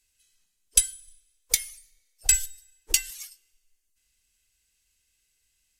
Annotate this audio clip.
Sword Fight
Several sounds of small blades hitting, with unfortunate cheap reverb applied. Recorded using a cheap condenser microphone through a Focusrite Saffire 24 DSP.
sword, slash, blade, fight, movie